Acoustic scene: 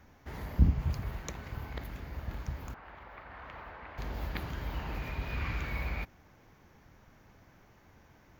street